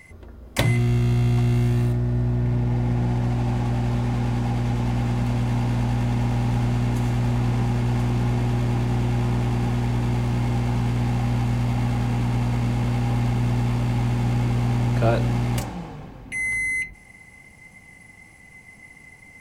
recording of a micro-wave